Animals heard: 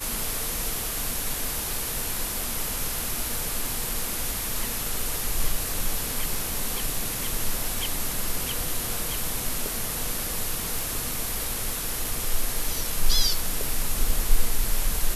Chinese Hwamei, Hawaii Amakihi